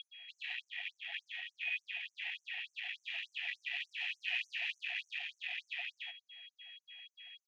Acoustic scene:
bus